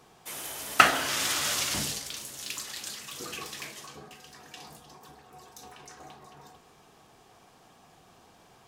turning off shower
class, intermediate, sound